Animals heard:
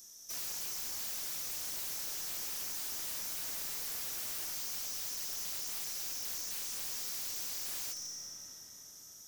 Black-faced Antthrush, Buff-throated Woodcreeper, Piratic Flycatcher